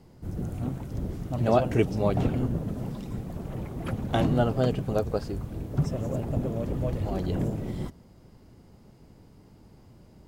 dec2016 fishermen Kenya Turkana Todonyang
ambients, fishermen near Turkana lake, Kenya, Africa
Fishermen, Kenya, Turkana